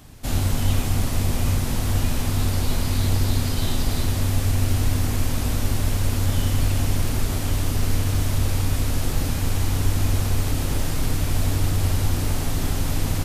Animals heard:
Blue-headed Vireo, Ovenbird